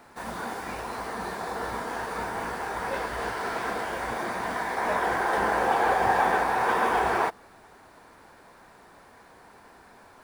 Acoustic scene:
street